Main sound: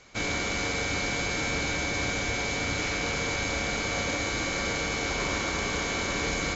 pump